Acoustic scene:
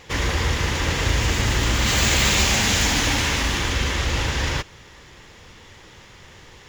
street